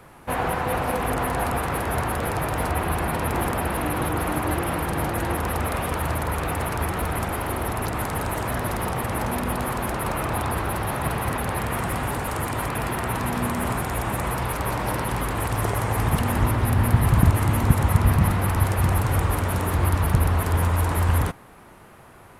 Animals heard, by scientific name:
Clinopsalta autumna